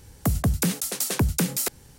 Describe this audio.
Drum D'n'B FBB Line 01
D, B, Heavy, Acoustic, Drums, n